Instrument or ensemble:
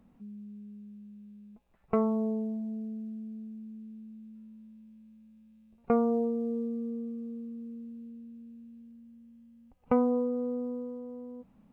electric guitar